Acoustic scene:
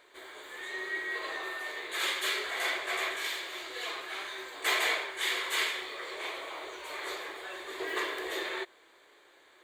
crowded indoor